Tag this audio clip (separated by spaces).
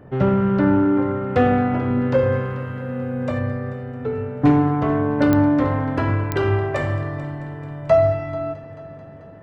piano acoustic